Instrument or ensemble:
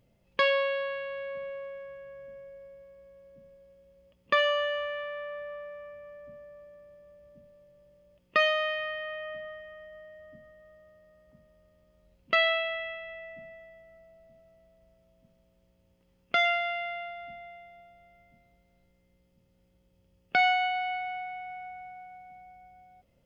electric guitar